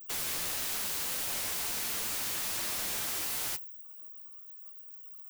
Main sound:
mosquito